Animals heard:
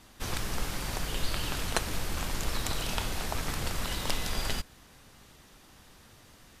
Black-throated Green Warbler, Hermit Thrush, Red-eyed Vireo